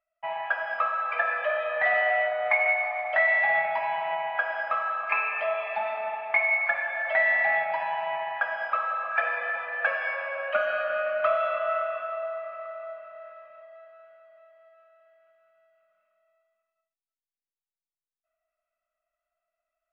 Creepy Lullaby, A
I created a music box sampler and played an improvisation of Brahms' "Wiegenlied", used a megaphone plugin and added a bunch of reverberation to create this creepy aesthetic.
An example of how you might credit is by putting this in the description/credits:
Originally created on 26th November 2017 with Kontakt and Cubase.
box, brahms, childlike, evil, haunted, horror, spooky, Spooly